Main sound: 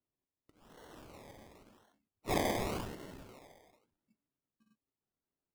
sigh